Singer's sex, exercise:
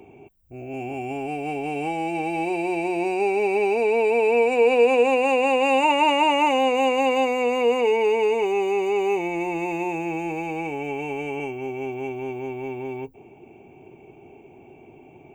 male, scales